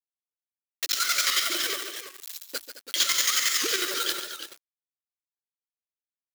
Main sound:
cough